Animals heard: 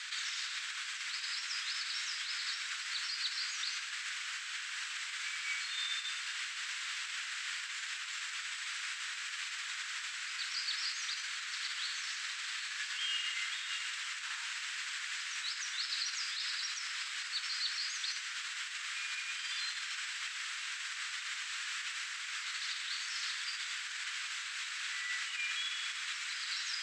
Canada Warbler, Common Yellowthroat, Golden-crowned Kinglet, Hermit Thrush, Magnolia Warbler